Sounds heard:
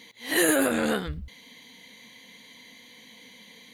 human voice, cough, respiratory sounds